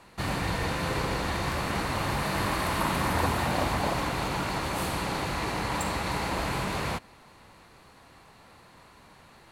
Bus leaving and passing cars
bus, car, pass-by, vehicle